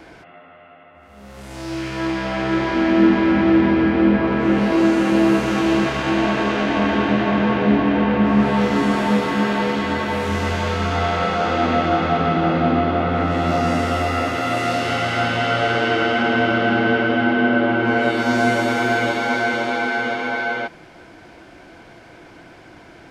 dark athmosphere fbone
Another dark soundscape.